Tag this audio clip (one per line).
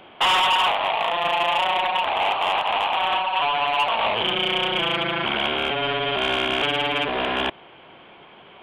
industrial
cold
effect
harsh